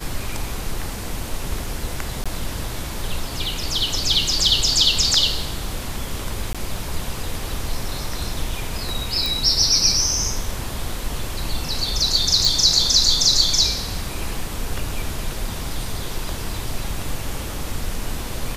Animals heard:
Black-throated Blue Warbler, Mourning Warbler, Ovenbird